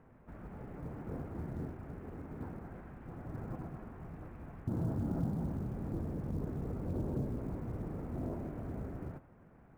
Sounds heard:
thunder, thunderstorm